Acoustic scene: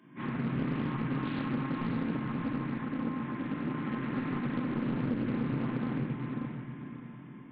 car